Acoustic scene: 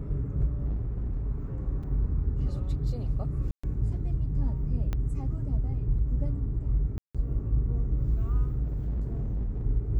car